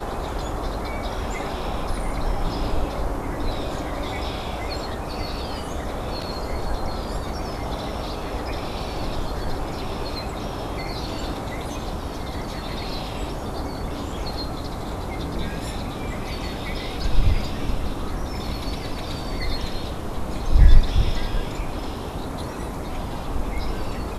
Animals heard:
Red-winged Blackbird, unidentified bird